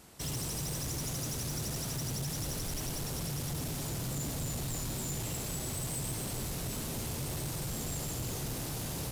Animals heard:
Golden-crowned Kinglet, Western Tanager